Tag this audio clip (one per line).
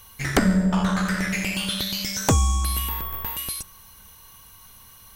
atonal
beat
drum
loop
percussive